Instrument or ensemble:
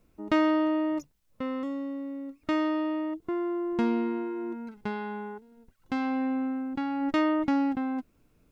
acoustic guitar